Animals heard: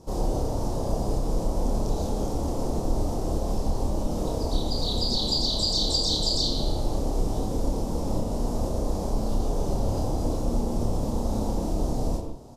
Black-throated Green Warbler, Ovenbird, Red-eyed Vireo